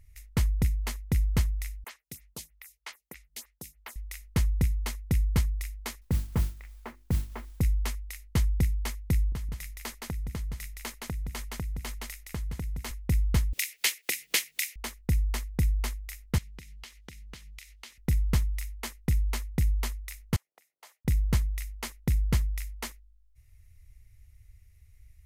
Simple Hip Hop Beat Loop 1
A quick beat I made on FL Studio 11. You can use it for whatever commercial or not but just leave me some credit ;)